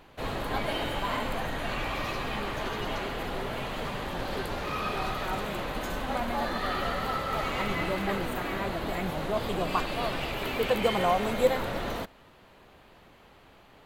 phnom penh's art deco central market (psar thmei in the local language, which translates as "new market") is a fascinating and intensely beautiful structure. on the inside as well as the outside. it is one of these buildings which consist of a central hall (domed in this particular case) with its unique sonic properties immediately striking the attentive listener upon entering.
this recording is intended to share this experience - a browse through the seemingly infinite amount of jewellery stalls. a sphere which tries to evoke eternal glamour and pride. grandeur. glistening jewels on cheap alloy. bling. heavenly voices seducing the shopper in a sacred place. enjoy.
the recording equipment for this session consisted of a roland R-05 solid state field recorder plus the roland CS-10EM binaural microphones.